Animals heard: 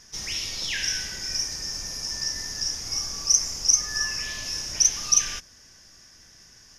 Black-capped Becard, Black-faced Antthrush, Gray Antbird, Screaming Piha